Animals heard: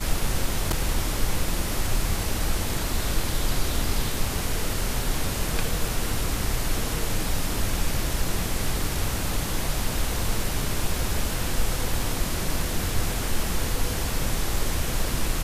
Ovenbird